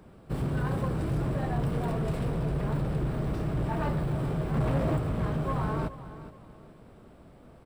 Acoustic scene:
subway